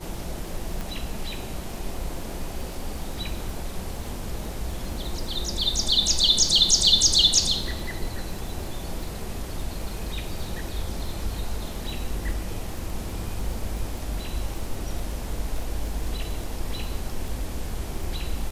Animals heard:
American Robin, Ovenbird, Winter Wren